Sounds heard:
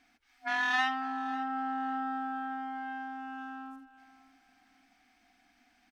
wind instrument and woodwind instrument, musical instrument, music